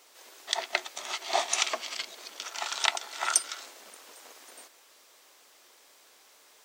Jewelry Box and Necklace
a mono recording of a gold chain being taken out of a wooden box.
close, open, chain, jewely, box, necklace